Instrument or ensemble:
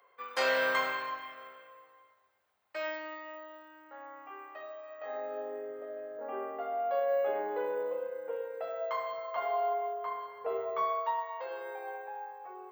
solo piano